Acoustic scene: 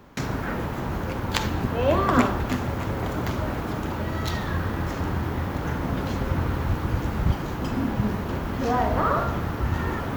residential area